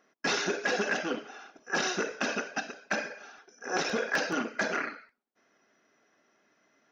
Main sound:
cough